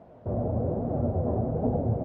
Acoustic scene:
bus